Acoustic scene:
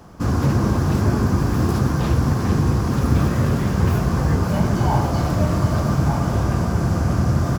subway